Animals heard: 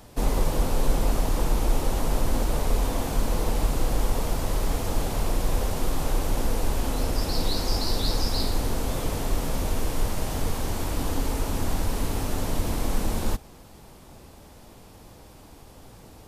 Common Yellowthroat